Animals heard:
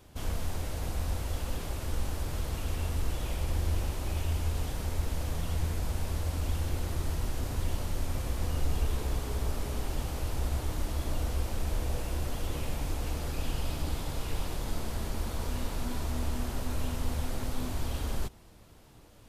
Pine Warbler